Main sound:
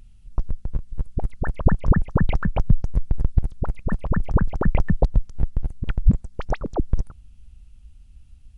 beep or bleep